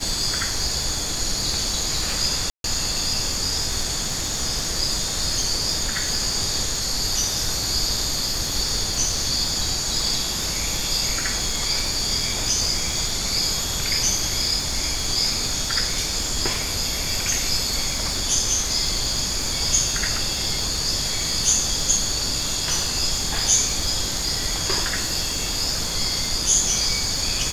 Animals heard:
Hauxwell's Thrush, unidentified bird